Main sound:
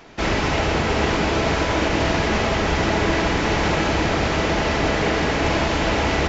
fan